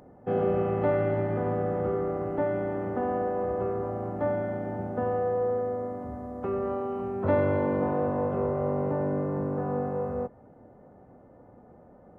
Piano Classical Duo
Two songs I regularly play on my PC setup: M-AUDIO KEYSTATION 49/EZKeys Piano